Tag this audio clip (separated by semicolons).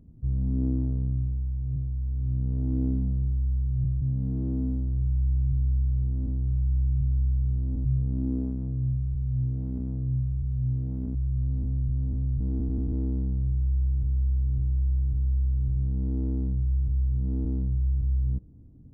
Minimoog; Pitch